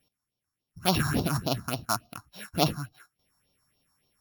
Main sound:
laughter